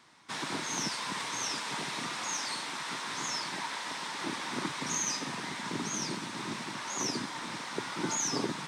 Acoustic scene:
park